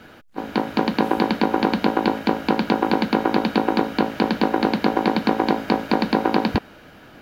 Bassline criada usando LMMS. Gravada usando smartphone Galaxy S7, audio recorder for Android. Bassline de minha autoria. Programa LMMS versão 1.1.3. usando o instrumento Kicker.
electronic, loop, Linux